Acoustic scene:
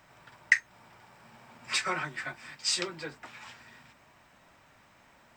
elevator